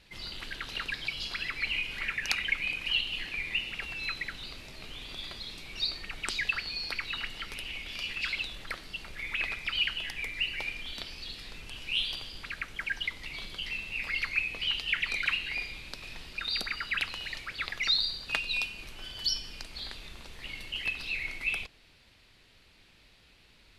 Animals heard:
Iiwi, Omao, Red-billed Leiothrix